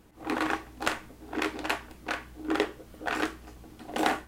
searching in trash can
trashcan, searching, garbaje